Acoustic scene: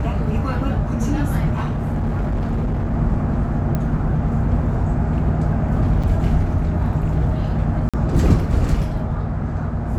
bus